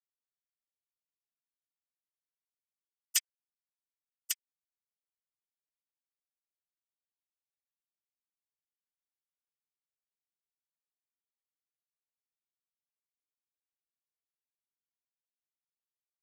Out into the Rain then back inside
Was trying to do some audio work when a storm blew in. So I stretched the cord out the door and caught it on a whim. Enjoy!
rain, inside, outside